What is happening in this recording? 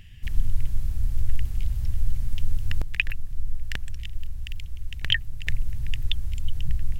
Underwater recording in a pond during a light rain at Mayfield Park in Austin, TX